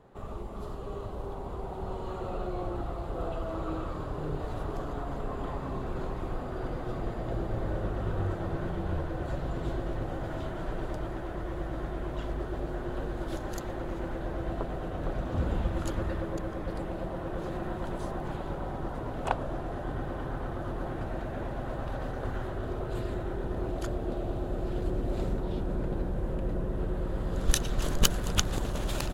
Budapest Metro Line 2. The subway cars recorded in higher quality by MP3 player.